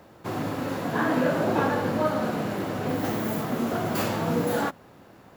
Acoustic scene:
crowded indoor